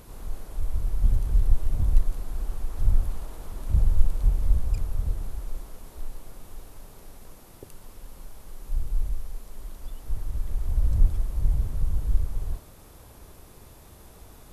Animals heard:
House Finch